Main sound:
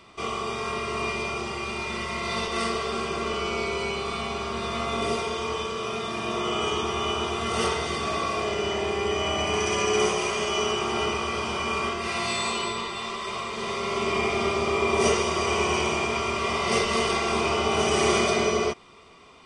violin